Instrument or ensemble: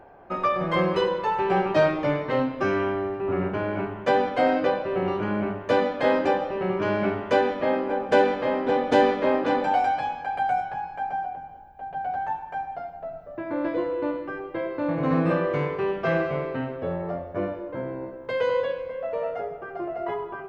solo piano